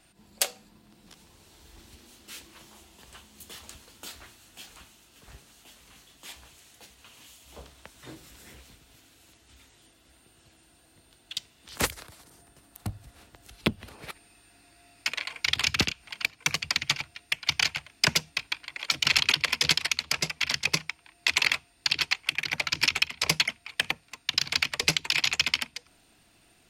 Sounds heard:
footsteps, keyboard typing, light switch